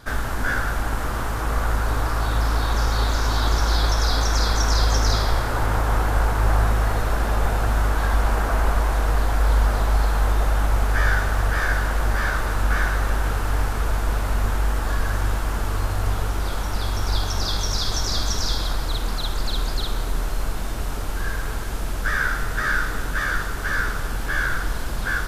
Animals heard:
American Crow, Ovenbird